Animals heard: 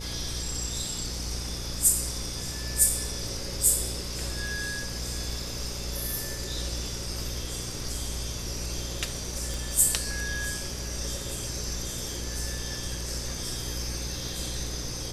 Buff-throated Woodcreeper, Little Tinamou